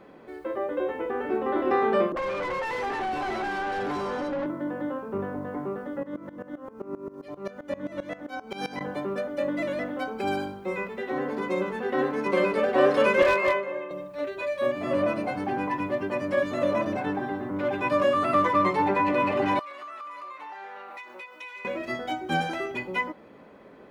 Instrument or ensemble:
accompanied violin